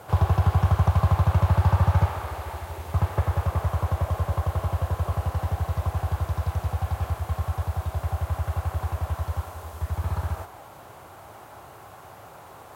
AJS M 350 cm3, vm 1952. Lähestyy metsäpolulla, ajaa hitaasti ohi ja etääntyy. Pakoputki pärisee.
Paikka/Place: Suomi / Finland / Kitee / Kesälahti
Aika/Date: 19.07.1982